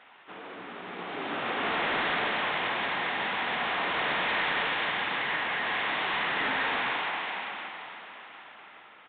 Short sound of a train passing in the station
announcement, crowd, field-recording, France, noise, platform, rail, railway, station, train, train-station